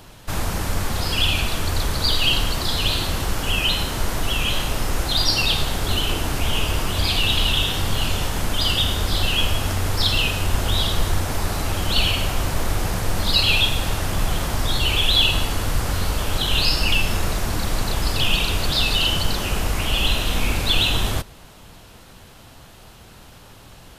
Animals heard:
Ovenbird, Red-eyed Vireo, Scarlet Tanager